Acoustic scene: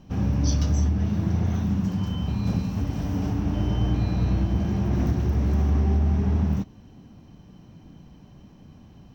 bus